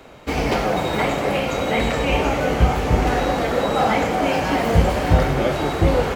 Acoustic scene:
subway station